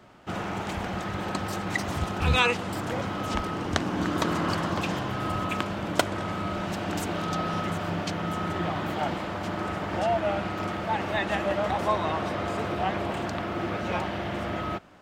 Just some research I did for a show. Old guys playing tennis.